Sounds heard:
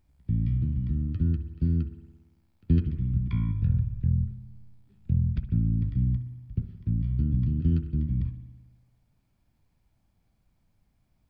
bass guitar, guitar, plucked string instrument, musical instrument, music